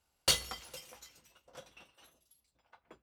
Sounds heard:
shatter, crushing, glass